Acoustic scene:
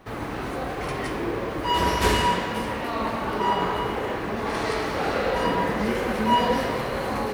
subway station